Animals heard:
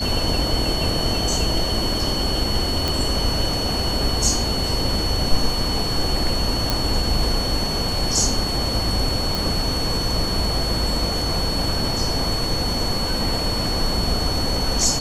Rufous-capped Warbler